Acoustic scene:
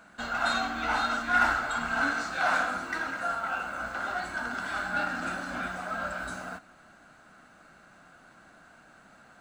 cafe